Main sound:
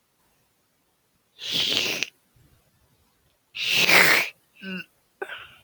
throat clearing